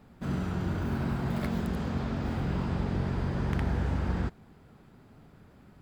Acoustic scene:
street